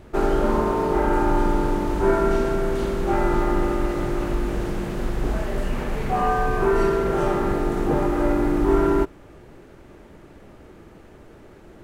sagrada familia - 21h
Recording of the 21h bell ring of Sagrada Familia church in Barcelona. Recorded at a bedroom in the 6th floor of a building close to the cathedral at April 25th 2008, using a pair of Sennheiser ME66 microphones in a Tascam DAT recorder, using a XY figure.
alreves, 21h-bell, church-bell, Spain, programa-escuta, field-recording, Barcelona, sagrada-familia